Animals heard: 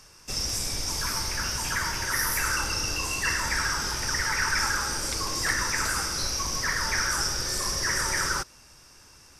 Cinereous Tinamou, Thrush-like Wren